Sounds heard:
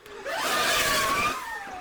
accelerating and revving and vroom, engine